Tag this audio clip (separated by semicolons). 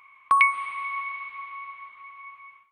coin; note; object; item; diamond; pick-up; game